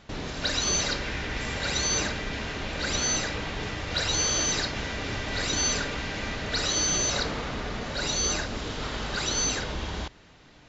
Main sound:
slide rail